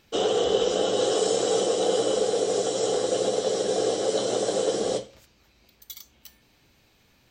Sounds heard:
coffee machine, cutlery dishes